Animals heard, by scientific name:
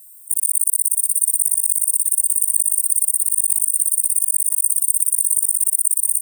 Tettigonia viridissima